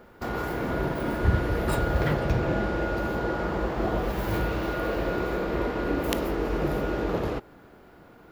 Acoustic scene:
elevator